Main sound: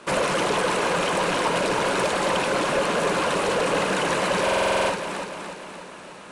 stream or river